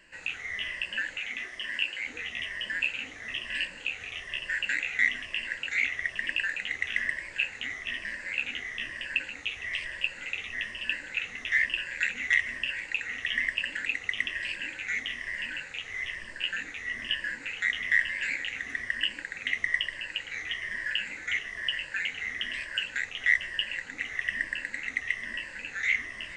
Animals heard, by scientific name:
Boana bischoffi, Leptodactylus latrans, Sphaenorhynchus surdus